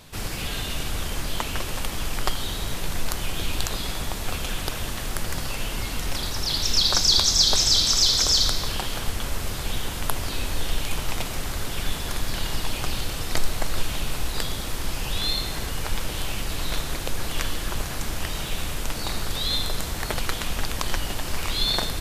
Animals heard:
Hermit Thrush, Ovenbird, Red-eyed Vireo